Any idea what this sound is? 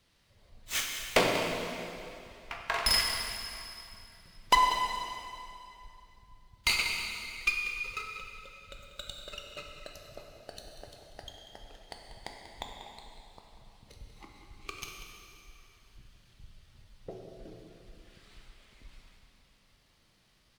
weissbier-bottle opening
Weissbier - open a bottle and fill the glass
beer, beer-bottle, cap, fill, filling, glass, hiss, open, opener, plop, weissbier